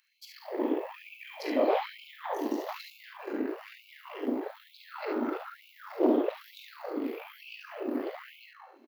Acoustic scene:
car